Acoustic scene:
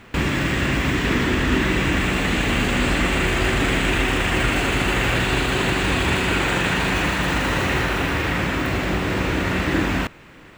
residential area